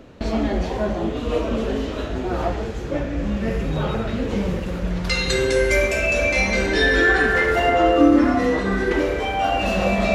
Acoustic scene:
subway station